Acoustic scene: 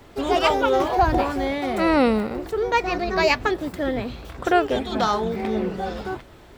park